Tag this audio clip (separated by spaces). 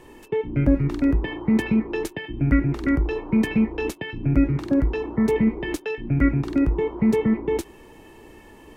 audio-library background-music download-background-music download-free-music download-music electronic-music free-music free-music-download free-music-to-use free-vlogging-music loops music music-for-videos music-for-vlog music-loops prism sbt syntheticbiocybertechnology vlog vlogger-music vlogging-music vlog-music